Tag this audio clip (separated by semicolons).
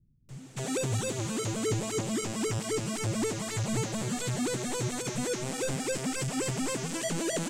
arpeggio; rave; hardcore; arp; uk-hardcore; synth; happy-hardcore; hardcore-rave; 170bpm; arpeggiated; riff; loop; hardcore-techno